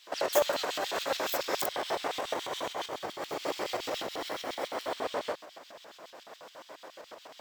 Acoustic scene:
street